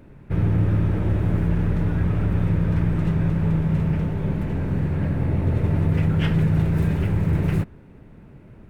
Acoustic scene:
bus